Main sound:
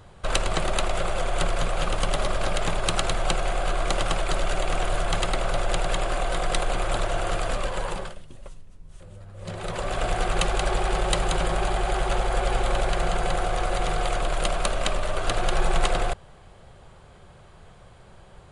sewing machine